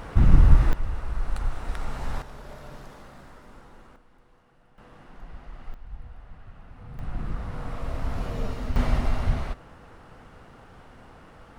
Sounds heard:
traffic noise and roadway noise, bus, motor vehicle (road), vehicle